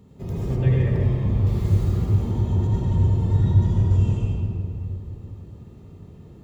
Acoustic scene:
car